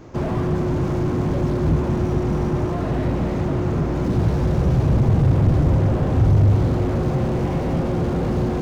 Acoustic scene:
subway